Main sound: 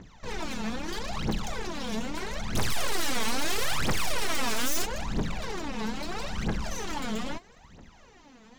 pump